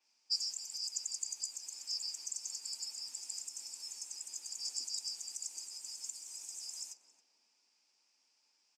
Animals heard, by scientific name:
Decticus albifrons